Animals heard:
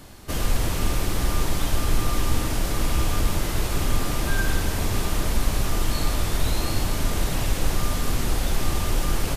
Blue Jay, Eastern Wood pewee